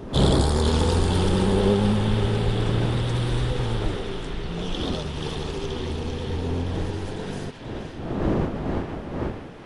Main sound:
car